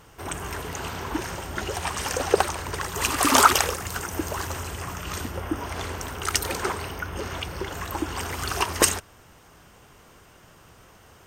seashore tunisia - stone light
beach, seashore, tunisia